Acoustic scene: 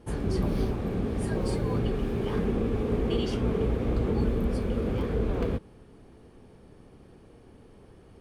subway